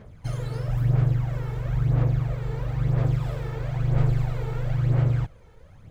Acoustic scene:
elevator